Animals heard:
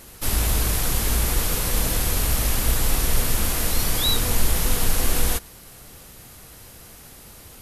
Hawaii Amakihi